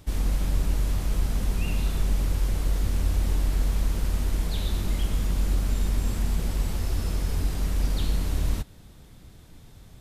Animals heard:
Black-throated Green Warbler, Blue-headed Vireo, Golden-crowned Kinglet, Winter Wren